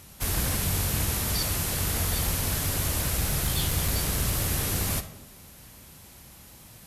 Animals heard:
Hawaii Amakihi